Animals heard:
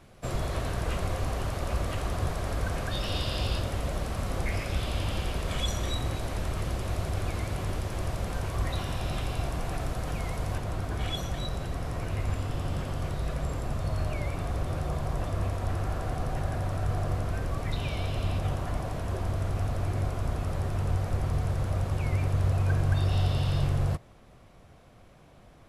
Common Grackle, Eastern Bluebird, Red-winged Blackbird